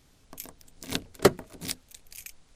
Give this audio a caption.
Unlocking a Volvo 740 from the outside